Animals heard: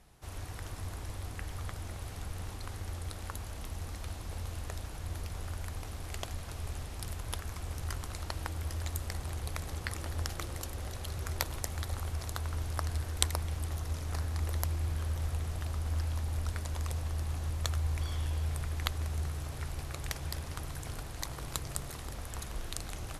Yellow-bellied Sapsucker